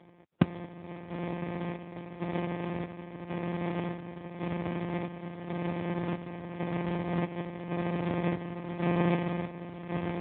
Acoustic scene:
residential area